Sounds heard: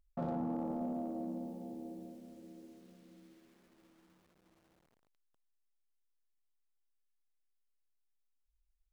drum, percussion, musical instrument, music